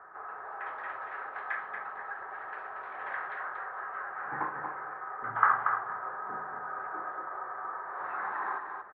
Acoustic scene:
restroom